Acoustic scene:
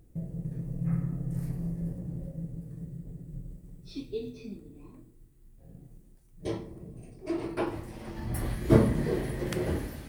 elevator